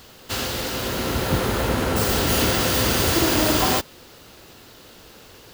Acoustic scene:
subway station